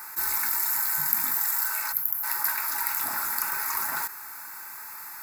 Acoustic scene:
restroom